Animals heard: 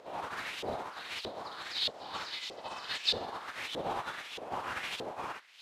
Ovenbird, Scarlet Tanager, Wood Thrush